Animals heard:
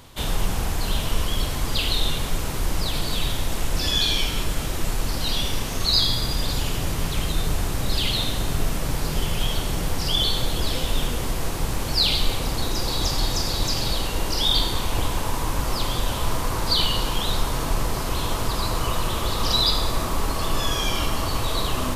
Black-throated Green Warbler, Blue Jay, Blue-headed Vireo, Ovenbird